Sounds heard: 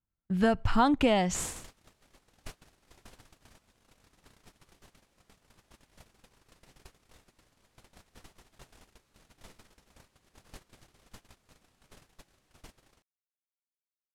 female speech and woman speaking, speech, human voice